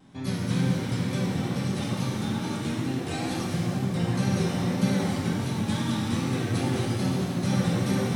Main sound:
guitar